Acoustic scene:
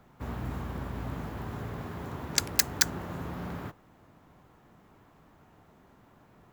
residential area